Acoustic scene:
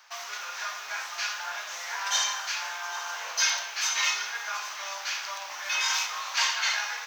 crowded indoor